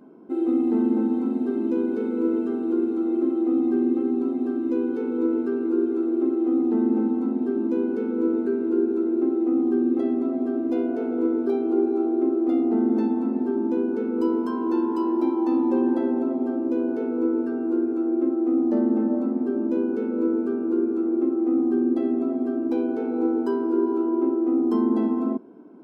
harp heaven
A smooth, soft and long easy listening harp tune suitable for using as background music or soundtrack for a video.
air, angel, beautiful, easy, feather, harp, heaven, kind, light, listening, long, music, simple, smooth, soft, soundtack, theme, track, white, wing